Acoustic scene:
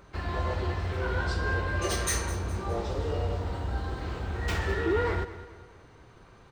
restaurant